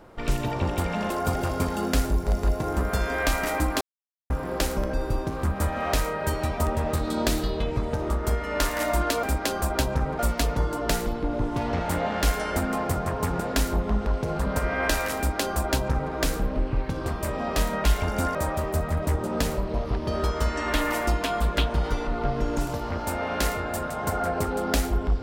BCO - City view from Torni
Drifting ambient pads with melodic synths and driving bass.
bass, synthpop, melodic, electronic, synthwave, synth, idm, drums, electronica